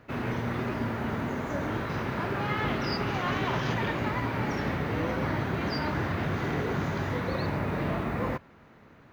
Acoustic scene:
residential area